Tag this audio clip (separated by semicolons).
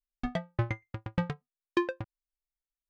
loops; synth